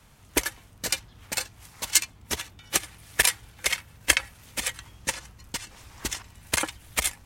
Garden Shovel
Spitting with shovel in soil, gardening